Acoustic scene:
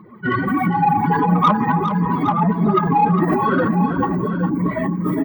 cafe